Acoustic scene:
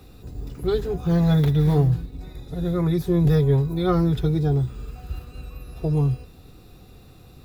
car